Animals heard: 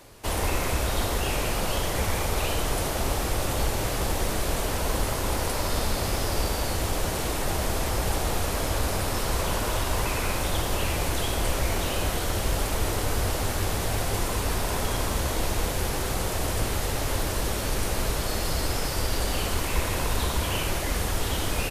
American Robin, Orange-crowned Warbler